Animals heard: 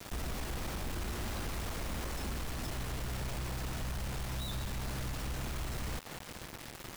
Blue-headed Vireo